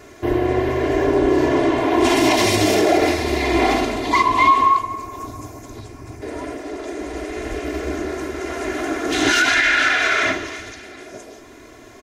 abrupt stopping car with squealing tyres on 'wet ground'. recorded: Nokia N8, datareduced, stereo but not coherent stereo.